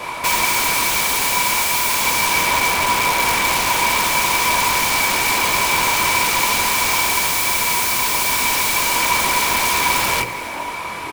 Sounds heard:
waves and surf, ocean, water